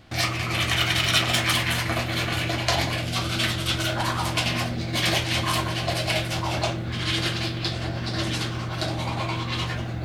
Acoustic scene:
restroom